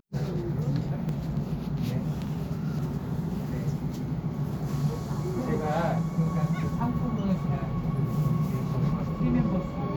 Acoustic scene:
subway